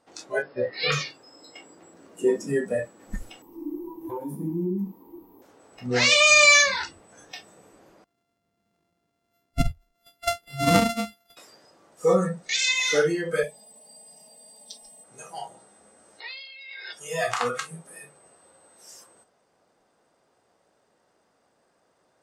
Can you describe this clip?
meowmeow miumiu
my cat mu mu, meowing and purring rubbing on the mikes etc
ambience, cat, girl, kitty, meow, purr